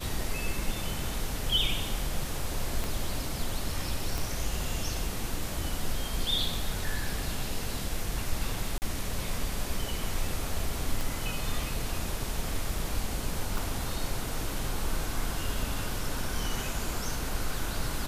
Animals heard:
Blue-headed Vireo, Common Yellowthroat, Hermit Thrush, Northern Parula, Red-winged Blackbird